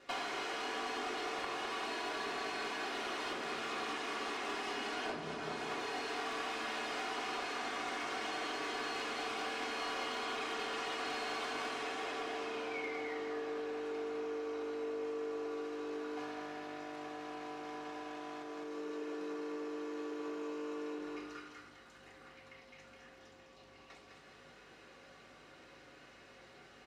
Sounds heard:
coffee machine, vacuum cleaner, window open close